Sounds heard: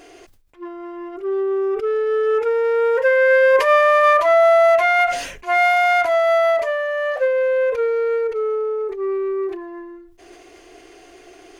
wind instrument and woodwind instrument, musical instrument, music